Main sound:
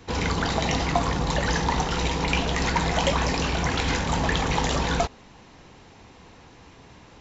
pump